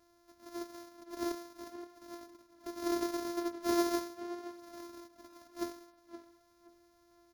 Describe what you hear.
Windows being broken with vaitous objects. Also includes scratching.